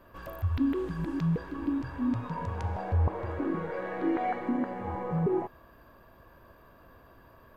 OHC 370 - Bubbly
Bubbly Experimental Beat Liquid Effervescent
Liquid, Beat